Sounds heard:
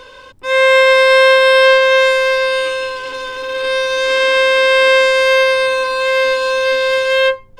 bowed string instrument, musical instrument, music